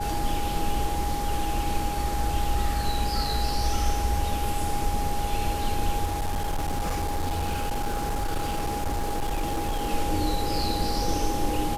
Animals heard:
Black-throated Blue Warbler, Red-eyed Vireo